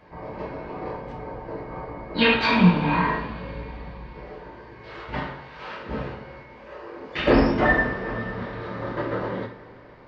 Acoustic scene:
elevator